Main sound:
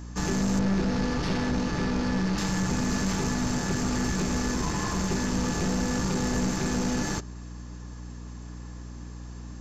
slide rail